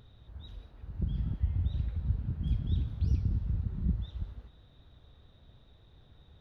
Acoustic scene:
residential area